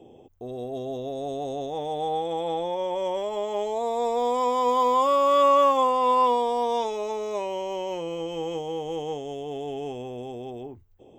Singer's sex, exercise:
male, scales